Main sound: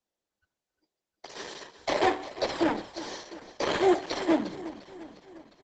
cough